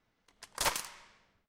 sound 8 - locker key
Sound of a locker being locked.
Taken with a Zoom H recorder, near the door.
Taken nexto the cafeteria (upper floor).
door, open, key, campus-upf, coin, locker, UPF-CS14, unlock, lock